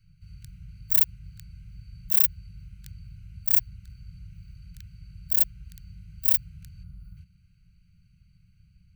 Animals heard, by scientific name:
Pterolepis spoliata